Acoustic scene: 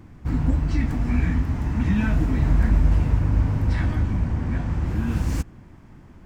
bus